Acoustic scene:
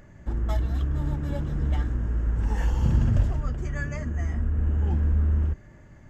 car